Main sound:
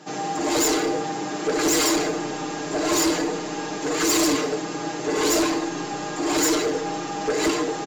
slide rail